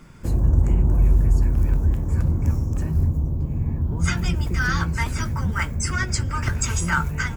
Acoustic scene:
car